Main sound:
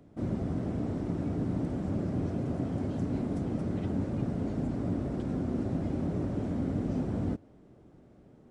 airplane